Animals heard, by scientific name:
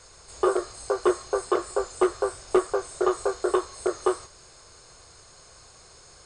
Boana faber